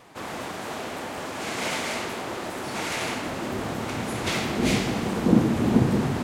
Thunderstorm in Sevilla 2018
Electric storms are not very common in Sevilla, so after a couple of days of intense activity, I recorded some thunders from my window :)
Gear: Zoom H6N built-in mics
Edit: Wavelab (just fades)